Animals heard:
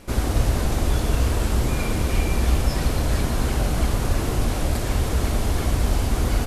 Tufted Titmouse